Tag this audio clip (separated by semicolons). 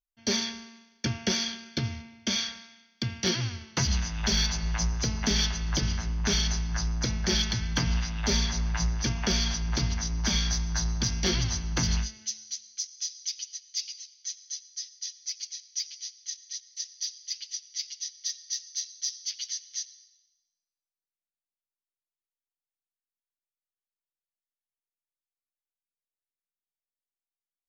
arrangement; bass; beatbox; Breakbeat; high-hat; human; male; percussion; processed; vocal; voice